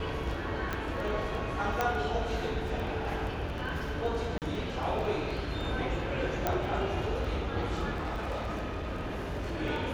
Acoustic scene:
subway station